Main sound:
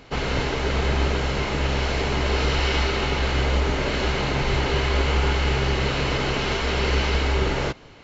fan